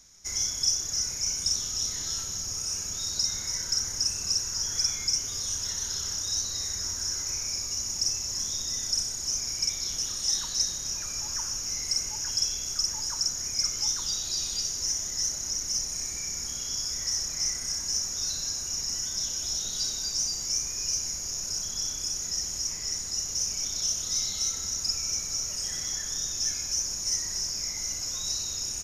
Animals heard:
Buff-throated Woodcreeper, Dusky-capped Greenlet, Fasciated Antshrike, Hauxwell's Thrush, Piratic Flycatcher, Pygmy Antwren, Thrush-like Wren, Undulated Tinamou